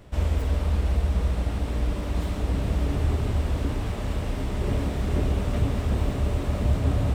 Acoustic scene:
bus